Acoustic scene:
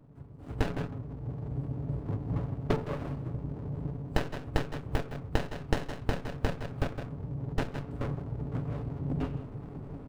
kitchen